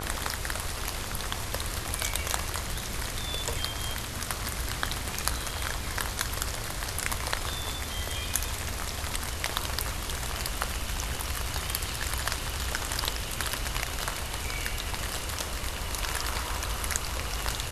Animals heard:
Black-capped Chickadee, Northern Flicker, Wood Thrush